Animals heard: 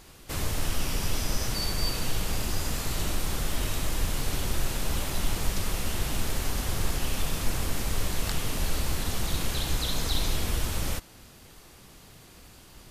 Black-throated Green Warbler, Ovenbird, Red-eyed Vireo